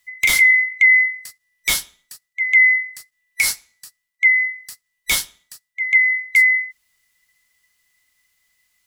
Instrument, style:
drum kit, hiphop